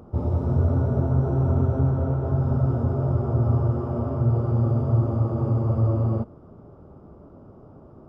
ive used my own voice as a sample and played it on keyboard on ableton :D